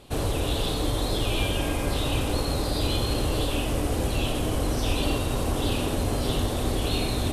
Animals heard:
Eastern Wood-Pewee, Red-eyed Vireo, Veery